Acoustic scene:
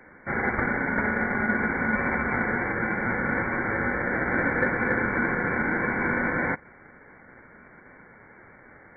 restroom